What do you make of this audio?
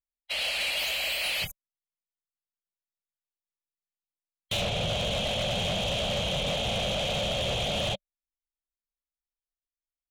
Using a variety of 1980s radios connected via a headphone output to the computer, I tuned in - across the entire bandwidth - of the MW and LW channels. I also captured the static hiss of those bands, 'dead air'. There are small clips of various stations along the way but I was looking for that 'tuning in' sound that was so familiar when radio was the central part of every teenager's life.